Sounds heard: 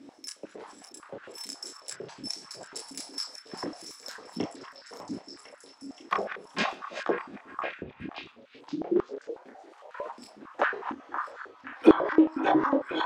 door open close, footsteps, keychain